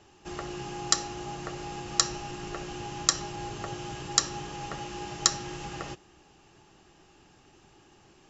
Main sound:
valve